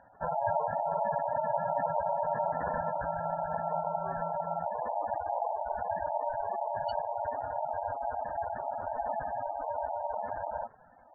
interior train underground metro subway enters station, bridge, cutting, tunnel
moving, above-ground, overground, subway, tunnel, travel, railway-bridge, rail-bridge, travelling, metro, cutting, light-rail, train, tube, station, interior, field-recording, underground